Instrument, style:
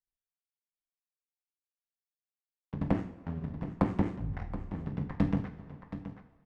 drum kit, pop